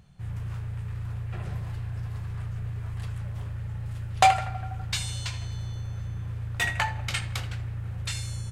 Night station. The typical knock on the oil cap - crawlers check the oil in wheelsets. Conductor creak and slam doors.
Recorded 30-03-2013.
XY-stereo.
Tascam DR-40, deadcat